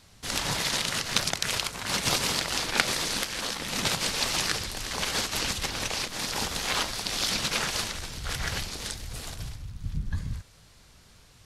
dragging a bag of coal along some gravel. recorded with a marantz
gravel, heavy